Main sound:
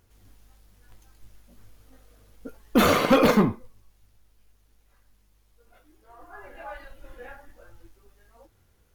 cough